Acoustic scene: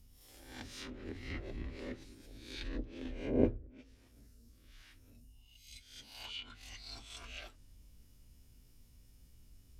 kitchen